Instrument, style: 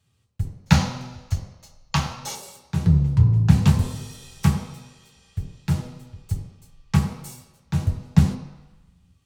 drum kit, soul